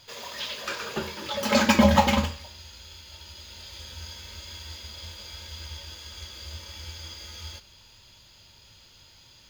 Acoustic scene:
restroom